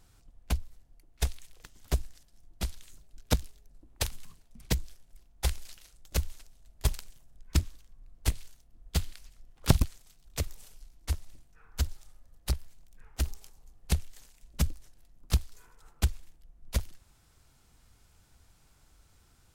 Stomping through the forest. Breaking snapping twigs. rustling leaves
foot, forest, steps, stomps, tromp, walk